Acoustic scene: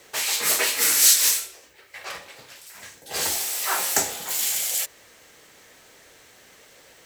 restroom